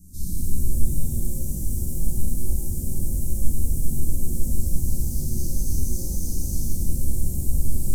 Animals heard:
Ovenbird, Rose-breasted Grosbeak, Wood Thrush